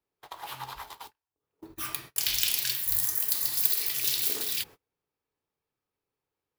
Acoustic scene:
restroom